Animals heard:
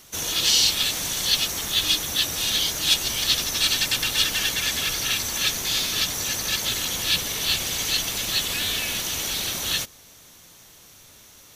Egyptian Goose